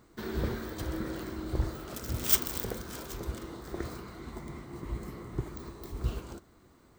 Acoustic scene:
residential area